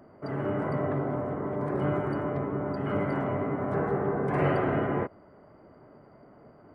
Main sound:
piano